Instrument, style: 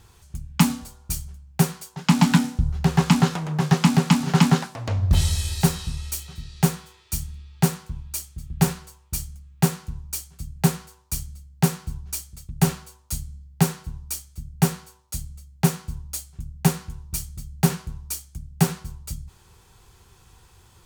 drum kit, rock